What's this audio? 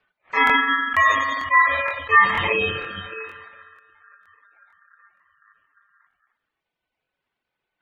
Westminster Quarters, Part 4 of 5
Plastic pen striking sequence of four rods from this set of grandfather clock chimes:
Roughly corresponds to C5, G#4, A#4, D#4 in scientific pitch notation, which is a key-shifted rendition of the fourth grouping from the Westminster Quarters:
big-ben, cambridge-quarters, chime, chimes, chiming, clock, clockwork, grandfather, grandfather-clock, hour, music, strike, time, tune, westminster, westminster-chimes, westminster-quarters